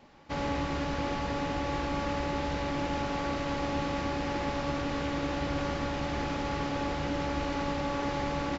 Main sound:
fan